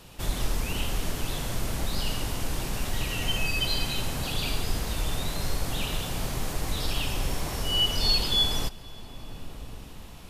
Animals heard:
Black-throated Green Warbler, Eastern Wood pewee, Great Crested Flycatcher, Hermit Thrush, Red-eyed Vireo